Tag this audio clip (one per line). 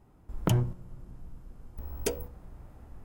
blip
tv
turn-on
turn-off
electronic
television
power-switch
off